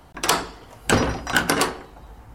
Door, Church, Close, B
Second raw audio of closing a wooden church door with a metal handle.
An example of how you might credit is by putting this in the description/credits:
Church, Clank, Close, Closed, Door, Doorway, Handle, Squeak, Wood, Wooden